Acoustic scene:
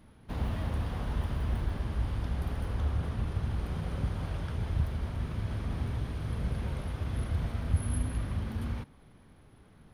street